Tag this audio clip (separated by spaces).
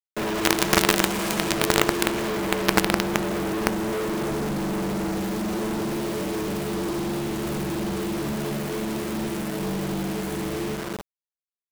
choir pad synth warm